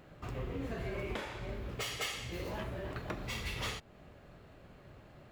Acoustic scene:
restaurant